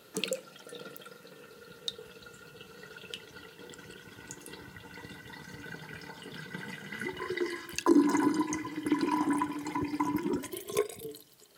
Close perspective of water getting out of the sink